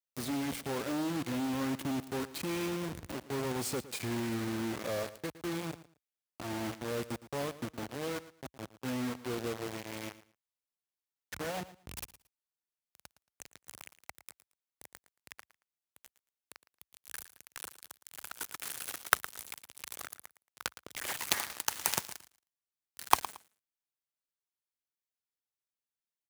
Ice Break Crunch Crack Foott 02
Recording breaking frozen/mostly frozen ice puddles with my foot in January 2014 at Horizon's Park in North Carolina. Mics set to gain 50 and mic position set to 90 degrees.
crack, ice, north-carolina, break, destroy, foot, crunch, footstep